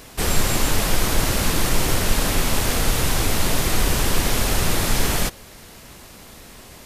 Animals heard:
Golden-crowned Kinglet